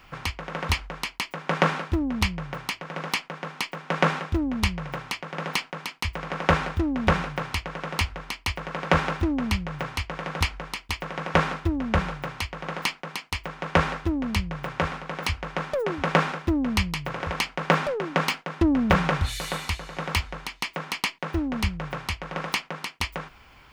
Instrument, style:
drum kit, neworleans